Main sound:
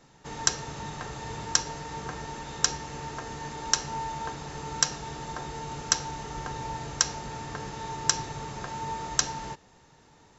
valve